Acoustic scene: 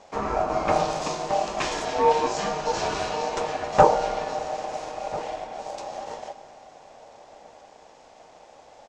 elevator